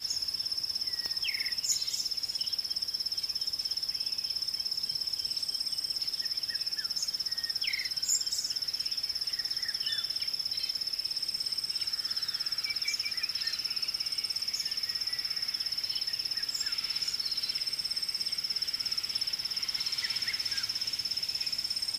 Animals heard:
African Bare-eyed Thrush